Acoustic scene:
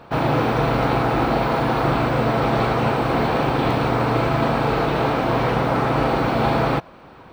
elevator